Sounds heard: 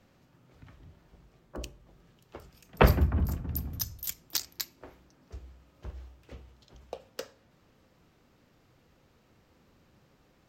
footsteps, keychain, light switch, wardrobe drawer open close